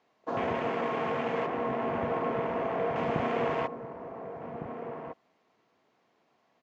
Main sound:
fan